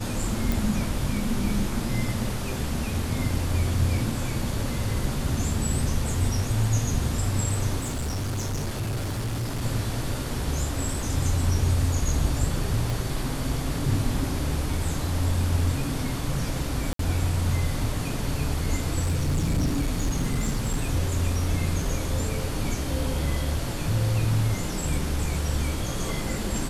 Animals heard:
Andean Emerald, Yellow-backed Oriole